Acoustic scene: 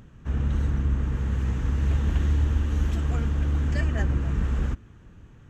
car